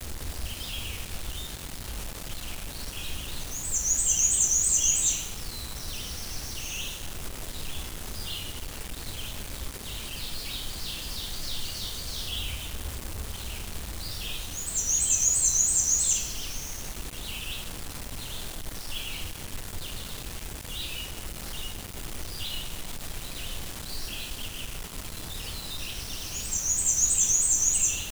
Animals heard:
Black-and-white Warbler, Black-throated Blue Warbler, Ovenbird, Red-eyed Vireo